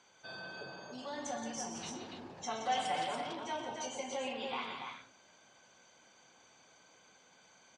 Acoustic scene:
bus